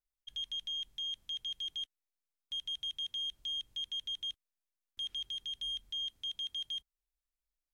keyfob beeps
This is a recording of one of those keyfobs that you whistle to and to make it beep so you can find it. Came from Target. Recorded on a ipod touch 3G with Blue Mikey Stereo microphone using FiRe app.